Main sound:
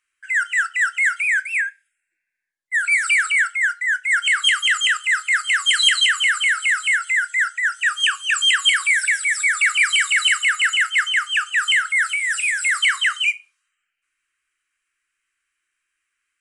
bird chirp